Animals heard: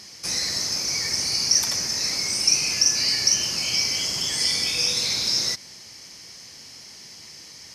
Dusky-throated Antshrike, Hauxwell's Thrush, Spot-winged Antshrike